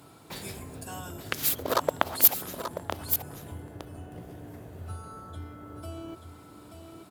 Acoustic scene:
car